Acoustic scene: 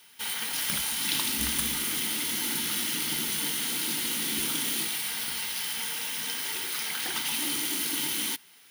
restroom